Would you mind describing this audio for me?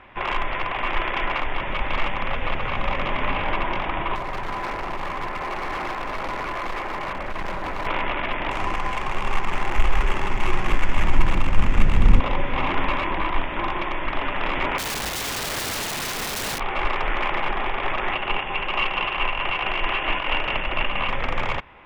This is a combination I put together for a nuclear holocaust themed sleep video I did that mostly features the sound of a Geiger counter, radio static, and wind. I tried to pull sounds together that gave a real post-apocalyptic ambience.